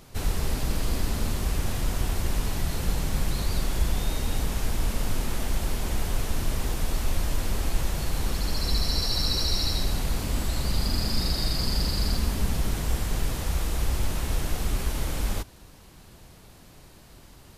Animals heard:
Eastern Wood pewee, Pine Warbler